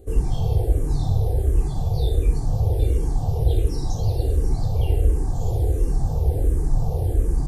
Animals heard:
Gray Catbird